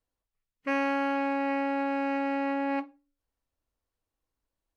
Part of the Good-sounds dataset of monophonic instrumental sounds.
instrument::sax_baritone
note::E
octave::2
midi note::28
good-sounds-id::5299